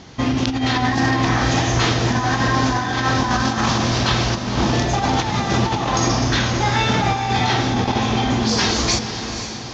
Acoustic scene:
cafe